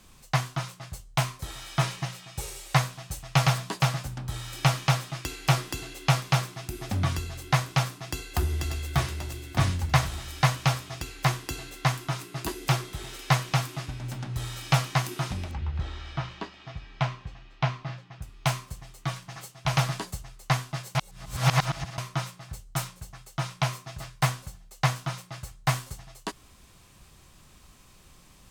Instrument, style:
drum kit, latin